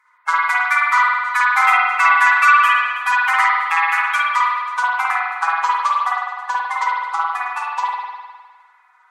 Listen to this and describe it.
TR LOOP 0408
loop psy psy-trance psytrance trance goatrance goa-trance goa